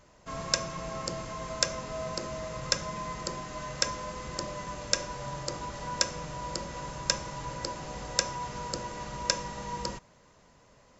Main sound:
valve